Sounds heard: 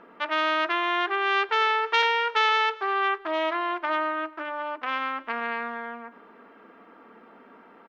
trumpet, brass instrument, musical instrument, music